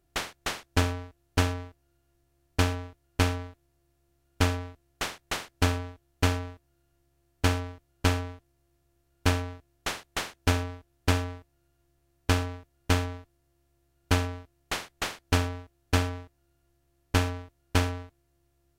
This came from the cheapest looking keyboard I've ever seen, yet it had really good features for sampling, plus a mike in that makes for some really, really, really cool distortion.
90, 90bpm, beat, cheap, drums, electronic, keyboard, loop, machine, slow, tango, toy